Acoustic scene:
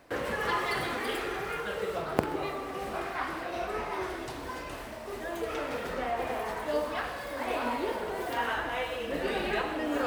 crowded indoor